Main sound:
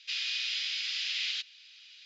slide rail